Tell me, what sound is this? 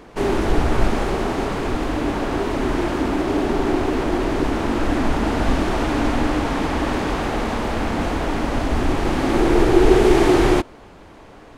Hurricane Ophelia - Youghal, Co. Cork, Ireland - 16th October 2017